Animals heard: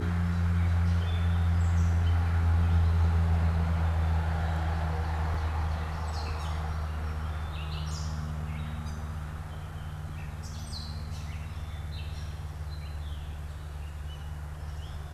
Gray Catbird, Ovenbird